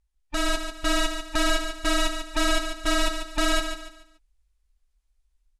An electronic, looping alarm. Could be a futuristic wake-up call or an emergency signal.
SofT Hear the Quality
Electronic, Alarm, Beep, Alert, Emergency